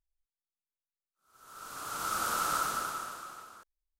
Wind Short
Windy Ambiance Sound
Edited, Free, Mastered